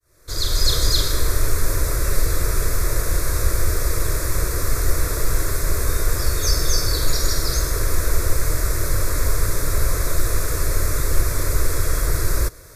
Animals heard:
Indigo Bunting, Ovenbird